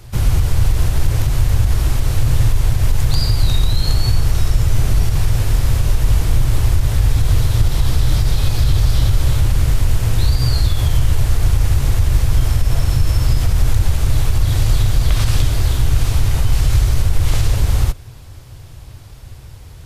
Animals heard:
Black-throated Green Warbler, Brown Creeper, Eastern Wood pewee, Ovenbird